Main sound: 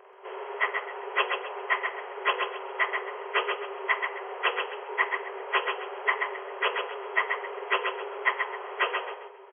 valve